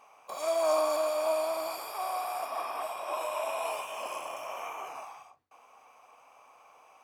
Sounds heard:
breathing, respiratory sounds